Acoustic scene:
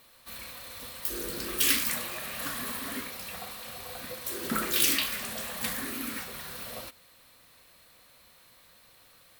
restroom